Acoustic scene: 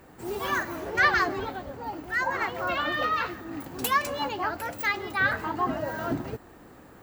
residential area